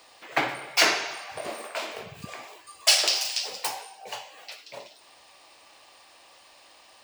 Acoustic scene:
elevator